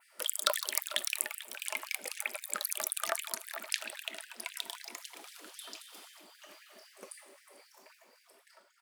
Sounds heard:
liquid